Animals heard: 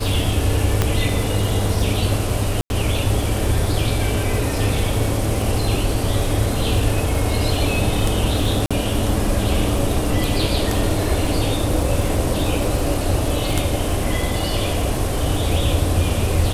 Red-eyed Vireo, Wood Thrush